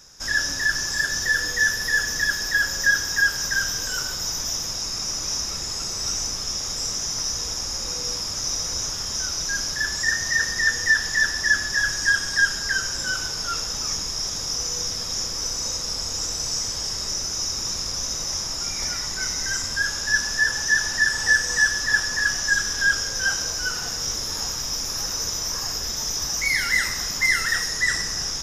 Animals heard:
Buff-throated Woodcreeper